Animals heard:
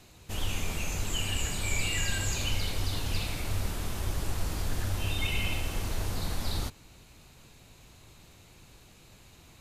American Robin, Blackburnian Warbler, Ovenbird, Scarlet Tanager, Wood Thrush